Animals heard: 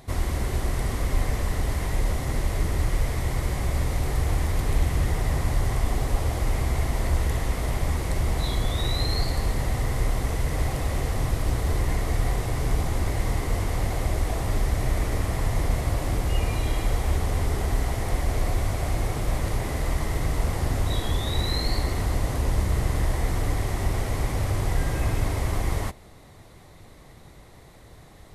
Eastern Wood-Pewee, Wood Thrush